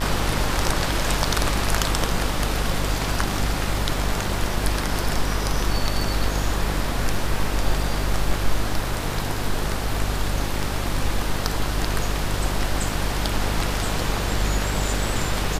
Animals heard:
Black-throated Green Warbler, Blackburnian Warbler, Red Squirrel